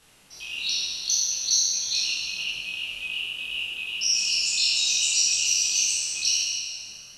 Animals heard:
Red-fronted Prinia